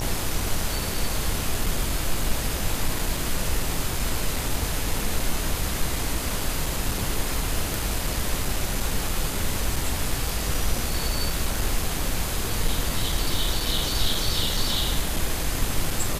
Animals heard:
Black-throated Green Warbler, Ovenbird